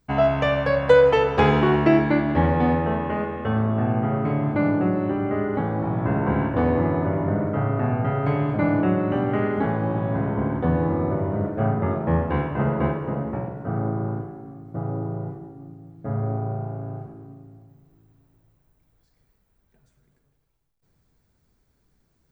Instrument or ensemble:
solo piano